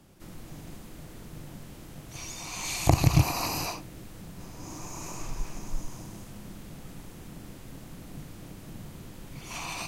Dog is snoring 20130424T1140
My dog (Atlas, a labrador retriver), almost 11 years old, is sleeping (and snoring!) on the floor in the kitchen. Recorded with my Olympus LS-10.
dog, sleeping, snoring